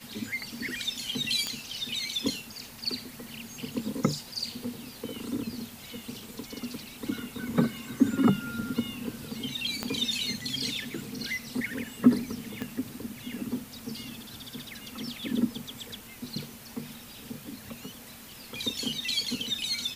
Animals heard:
Common Bulbul, Red-fronted Barbet, Rüppell's Starling, White-headed Buffalo-Weaver